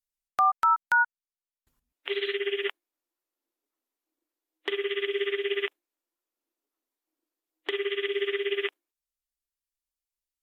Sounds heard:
telephone, alarm